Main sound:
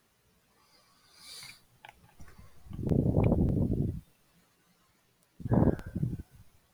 sigh